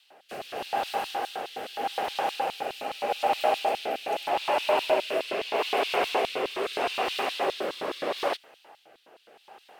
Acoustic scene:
subway station